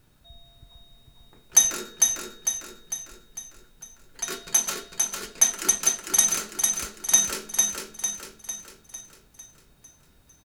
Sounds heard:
doorbell, door, domestic sounds and home sounds, alarm